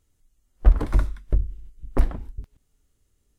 Stepping on a trapdoor.